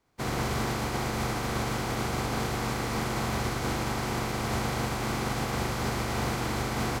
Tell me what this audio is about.
wall fan small switch on off ventilaton motor
switch, off, small, wall, ventilaton, motor, fan